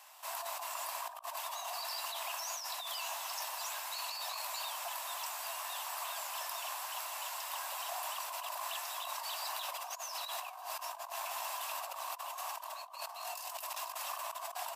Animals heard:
Abyssinian Thrush